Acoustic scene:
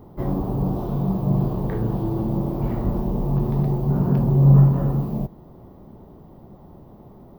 elevator